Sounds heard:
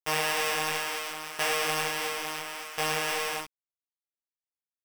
brass instrument, musical instrument, music